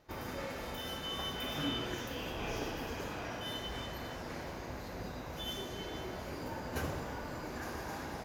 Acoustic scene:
subway station